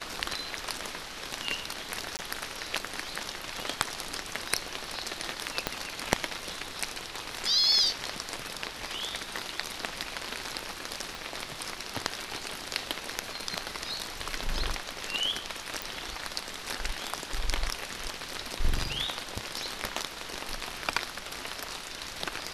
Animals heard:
Apapane, Hawaii Amakihi, Iiwi